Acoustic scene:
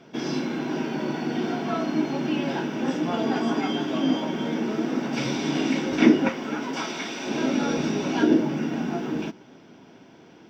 subway